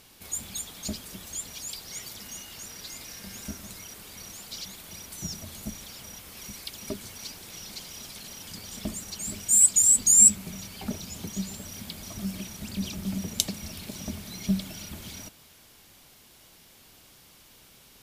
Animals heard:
Red-cheeked Cordonbleu